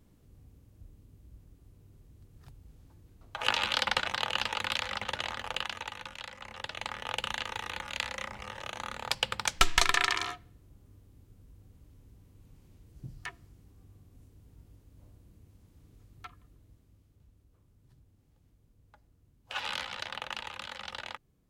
Ruletti pyörii muutaman kerran. Lähiääni.
Paikka/Place: Suomi / Finland / Helsinki, RAY
Aika/Date: 19.10.1987